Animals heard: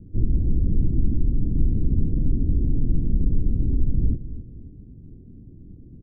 Red-eyed Vireo